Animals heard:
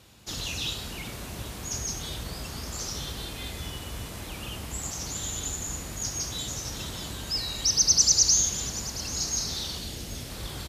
Black-capped Chickadee, Black-throated Blue Warbler, Ovenbird, Red-eyed Vireo, Wood Thrush